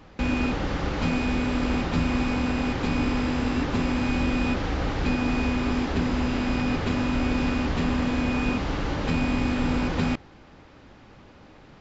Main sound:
slide rail